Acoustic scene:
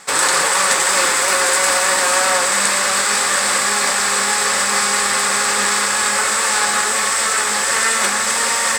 kitchen